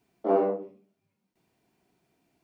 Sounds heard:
brass instrument, musical instrument, music